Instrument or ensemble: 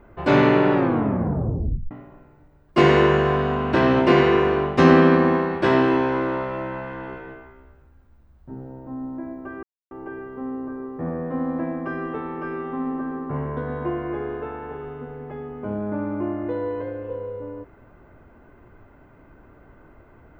solo piano